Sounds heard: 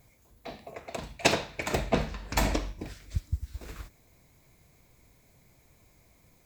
door open close